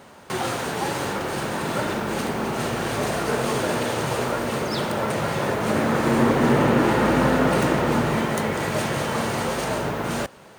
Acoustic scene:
residential area